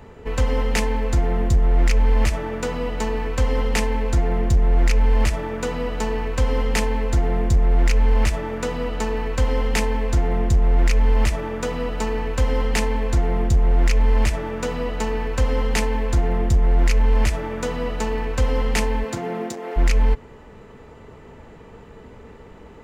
Hip-Hop Loop {Confused}
Another simple one! Hope you enjoy! Created on Fl Studio using Nexus, Gross Beat, TheBigBangTheory drum pack. 2/8/15 6:34pm
New, Music, Battle, Hip-Hop, years, Free, Fight, Drum, Loop, Beat, 2015, Fantasy, Kick, Trap, Snare, Confusing